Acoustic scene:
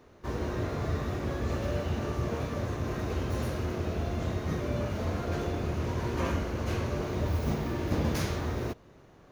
restaurant